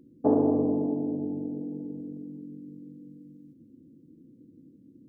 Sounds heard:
drum, percussion, musical instrument, music